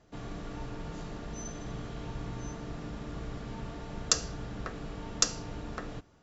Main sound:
valve